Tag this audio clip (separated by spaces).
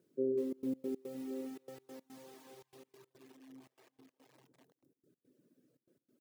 flickr kayageum pluck string zither guzheng acoustic zheng kayagum koto